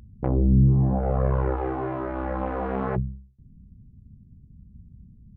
174 Sec.Lab Neuro Bubles2cryo
Neuro Bass by Sec.Lab
synth, dark, Neuro, Neurofunk, Jungle, Bass, dnb